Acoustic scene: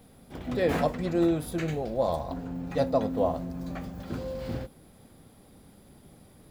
restaurant